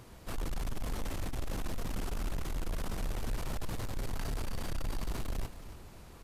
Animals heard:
Black-throated Green Warbler